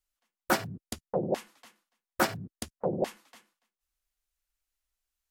glitch step
glitch, idm, step